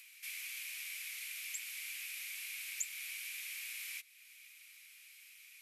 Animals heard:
Warbling White-eye